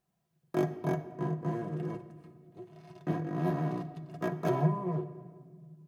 delphis CREAK PIPE
Selfmade tools where the microphone is placed into it. Mics Studio Projects S4 and RAMSA S1 (Panasonic). Record direct into Cubase4 with vst3 GATE, COMPRESSOR and LIMITER. Samples are not edit. Used pvc pipes, guitar strings, balloon, rubber, spring etc.
c4, creak, delphi, pipe, pipes, plastic, pvc, rubber, s1, s4, spring, string